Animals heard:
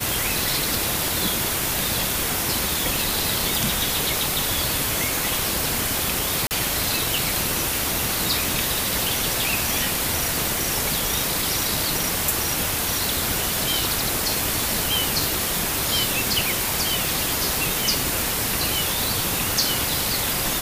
Red-fronted Barbet